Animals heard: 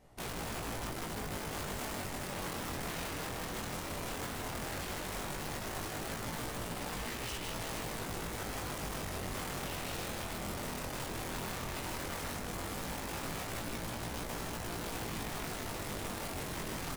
Wood Thrush